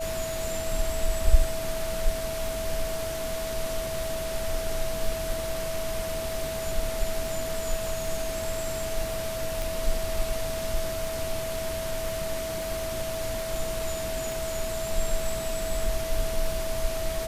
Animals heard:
Golden-crowned Kinglet